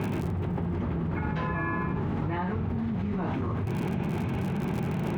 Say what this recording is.
INT-prististanice
Noise of trams in the city.
city, station